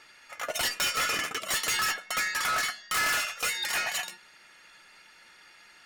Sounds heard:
dishes and pots and pans, domestic sounds and home sounds